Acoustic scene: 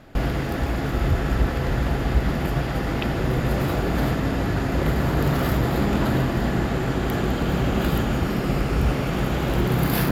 street